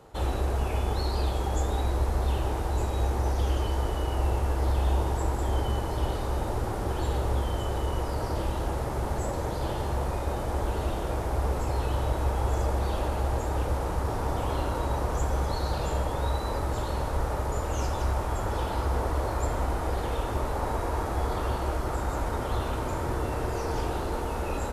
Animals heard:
Eastern Wood-Pewee, Red-eyed Vireo, Red-winged Blackbird